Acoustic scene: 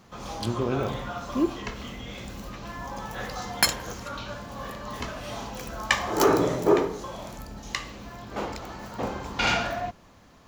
restaurant